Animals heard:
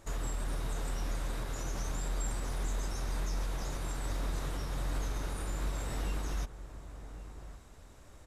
Steely-vented Hummingbird